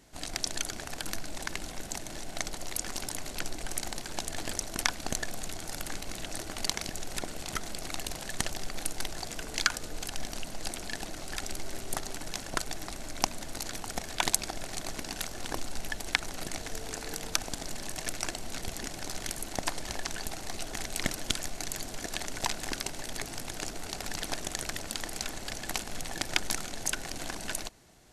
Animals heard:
Hawaiian Petrel